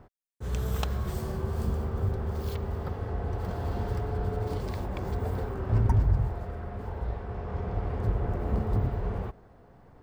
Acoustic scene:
car